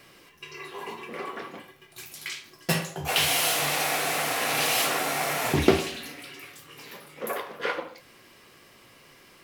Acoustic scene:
restroom